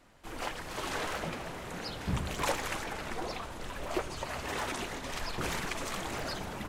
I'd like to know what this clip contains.
Small Harbour Ambience